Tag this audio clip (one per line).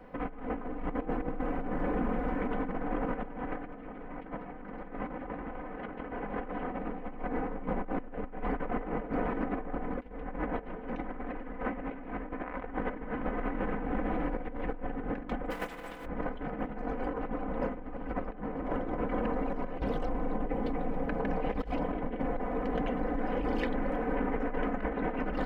bridge
contact-mic
cars
engines
underwater
clacking